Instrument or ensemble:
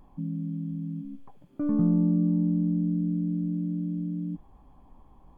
electric guitar